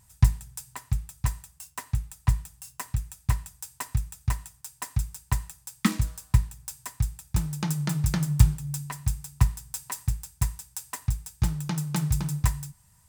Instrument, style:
drum kit, latin